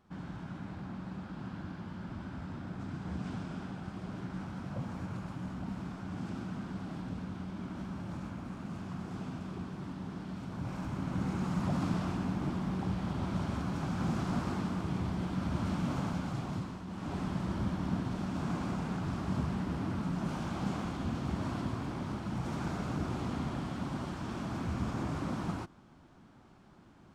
A boat accelerating out of the Marina with following waves hitting the embankment. Microphone positioned on an embankment in Hamford Water Nature Reserve, Essex, Uk. Recorded with a Zoom H6 MSH-6 stereo mic in winter (January)